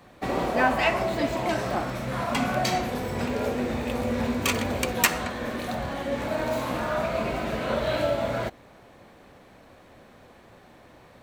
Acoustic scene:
restaurant